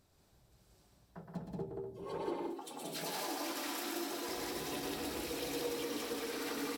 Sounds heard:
toilet flushing